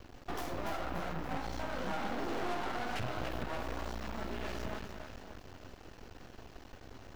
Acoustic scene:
crowded indoor